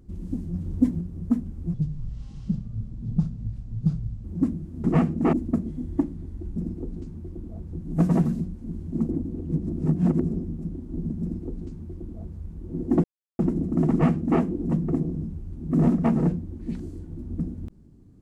baby heartbeat 0414
Sounds leading up to the birth of a baby, fetal heart microphone recorded with DS-40.